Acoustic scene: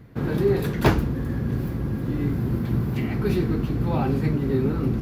subway